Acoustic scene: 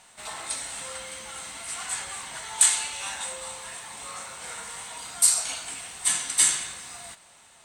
cafe